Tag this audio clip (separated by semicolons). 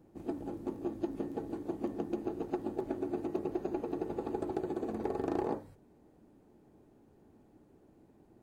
mug; spinning; tea